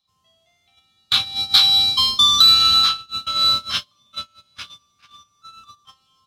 Ice Cream Man
An Ice Cream Truck driving through the neighborhood with it's music playing to attract the attention of children.